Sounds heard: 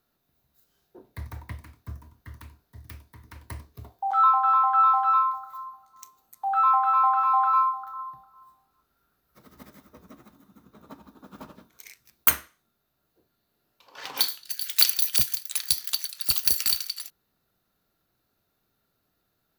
keyboard typing, keychain, phone ringing